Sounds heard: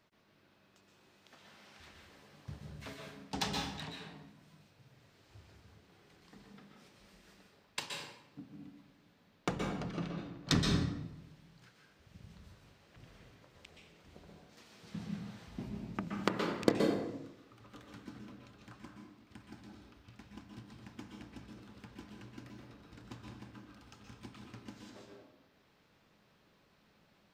door open close, footsteps, keyboard typing, light switch